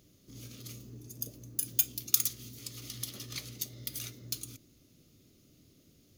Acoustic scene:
kitchen